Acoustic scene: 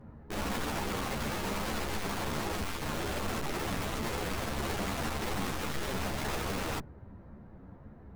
car